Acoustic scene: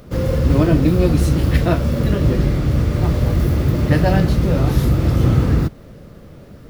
subway